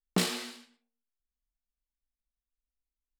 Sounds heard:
snare drum, drum, percussion, musical instrument, music